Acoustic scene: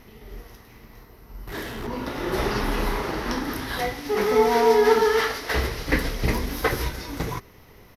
elevator